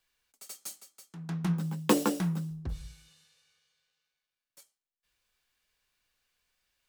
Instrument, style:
drum kit, jazz